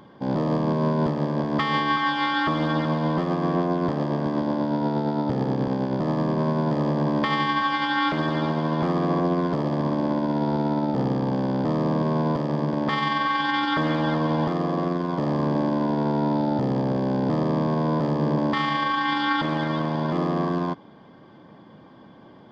Industrial sound efect
Just used the LFO and the pan. Annoying and dark. Use it and leave me a reply. Thanks